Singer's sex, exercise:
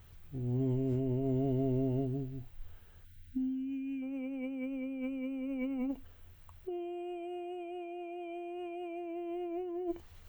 male, long tones